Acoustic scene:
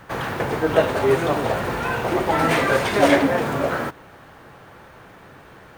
residential area